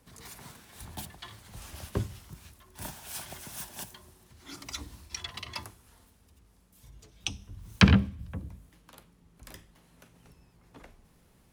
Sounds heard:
footsteps, wardrobe drawer open close